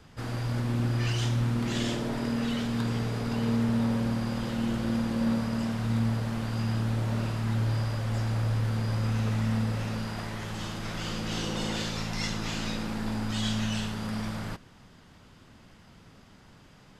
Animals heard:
Crimson-fronted Parakeet